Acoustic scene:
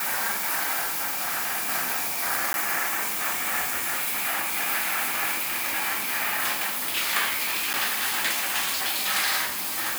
restroom